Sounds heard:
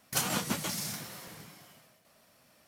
engine starting, motor vehicle (road), car, vehicle, engine